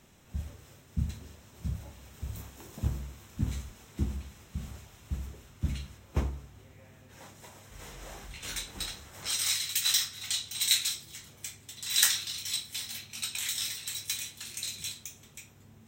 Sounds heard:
footsteps, keychain